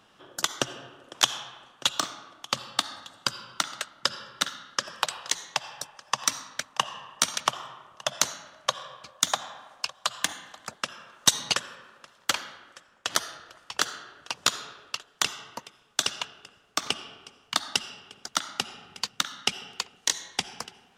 Mining with Pick Axe in a group
The sound has been taken from a man mining a rock. I then reproduced the same sound another couple of times, added effects to it and the result is like a group of people mining.
pickaxe, mine, mining